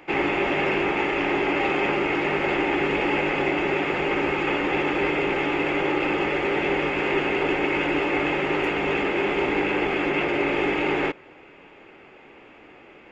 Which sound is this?
Washing Machine Empty and Spin (contact mic)
Washing machine emptying out and doing a spin cycle, recorded with a contact mic.
Mono, contact mic (JrF)
contact-mic, spin-cycle, washing-machine